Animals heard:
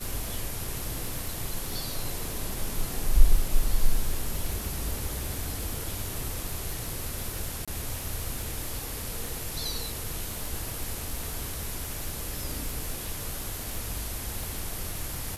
Hawaii Amakihi